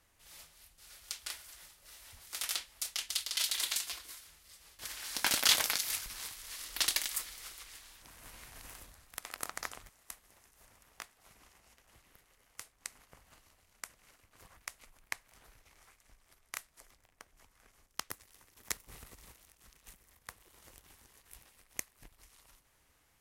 Noise of a special protection envelope (this envelope contains a little bubbles and one can crack it so it sound like fireworks)